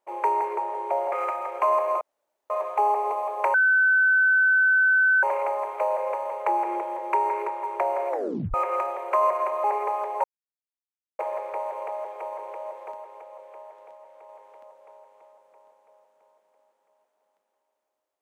Mysterious But Happy Synth Pluck Loop [90 bpm] [G Sharp Major]
calm, delay, free, happy, loop, melodic, melody, mysterious, pluck, soothing, synth